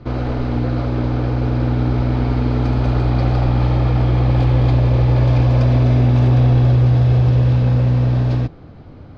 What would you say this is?
FP Inside A Drainage Pipe
Recorded inside a plastic drainage pipe with a home-made binaural microphone.
binaural, drain, dripping, sewer, water